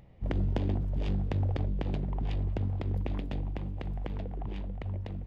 Cinematic Pulsing Atmosphere
So here's an interesting rising bass pulse sound effect that can be used in a variety of situations - very tense and dynamic
ambient, atmosphere, background, bass, cinematic, dangerous, drama, dramatic, drone, effect, film, intense, movie, pulse, pulsing, rise, rising, sound, soundscape, spooky, suspense, thrill